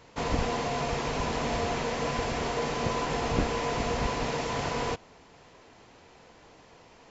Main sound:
fan